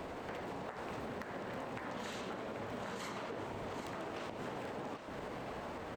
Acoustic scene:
crowded indoor